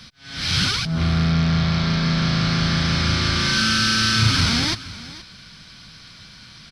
Weird guitar noise
Lots of treble covering a reversed pickscrape which grows into artificial feedback to finish. This sound was generated by heavily processing various Pandora PX-5 effects when played through an Epiphone Les Paul Custom and recorded directly into an Audigy 2ZS.
artificial-feedback, reversed-guitar-scrape